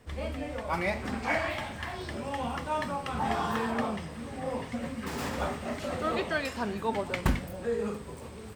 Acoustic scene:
restaurant